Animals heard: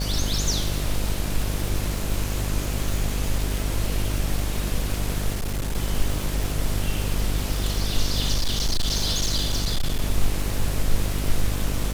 Black-and-white Warbler, Chestnut-sided Warbler, Ovenbird